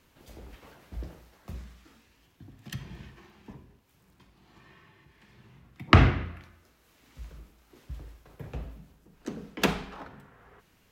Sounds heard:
footsteps, wardrobe drawer open close, window open close